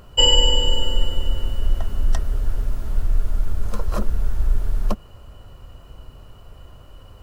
Toy records#17-B3-01
Complete Toy Piano samples. File name gives info: Toy records#02(<-number for filing)-C3(<-place on notes)-01(<-velocity 1-3...sometimes 4).
toy, piano, toypiano, sample, instrument, toys, samples